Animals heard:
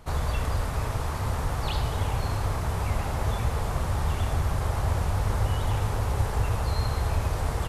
Red-eyed Vireo